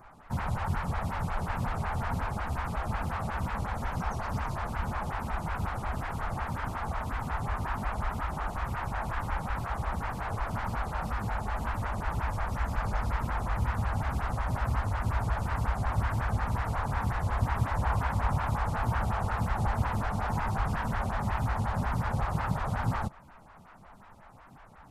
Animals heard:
Chestnut-sided Warbler